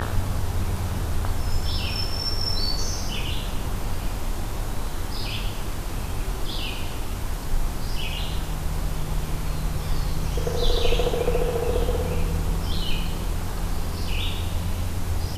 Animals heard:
American Robin, Black-throated Blue Warbler, Black-throated Green Warbler, Eastern Wood pewee, Pileated Woodpecker, Red-eyed Vireo